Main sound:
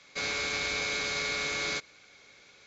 pump